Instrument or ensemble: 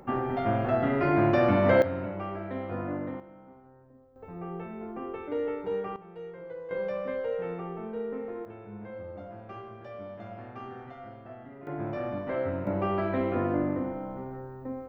solo piano